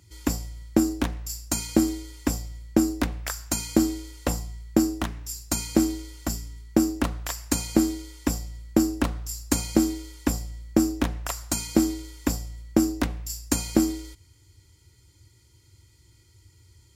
i created this loop for a intern assignment.
The drumloop is a very easy and static drumloop that easy to follow!
Perfect use for background loop in voiceover parts or other voiceover scenes
rhythm, cleaner, loop, percs, drums, beat, drumloop